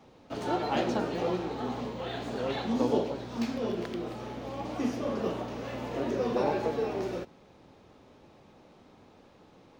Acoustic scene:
crowded indoor